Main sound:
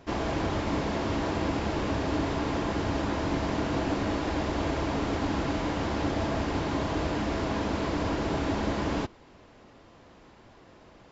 fan